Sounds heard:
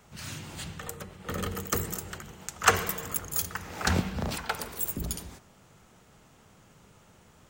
door open close, footsteps, keychain